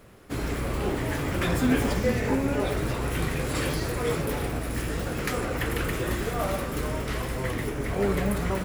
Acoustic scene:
crowded indoor